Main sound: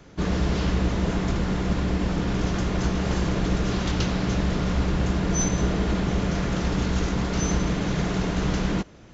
fan